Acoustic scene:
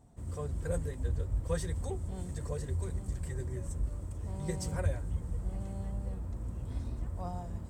car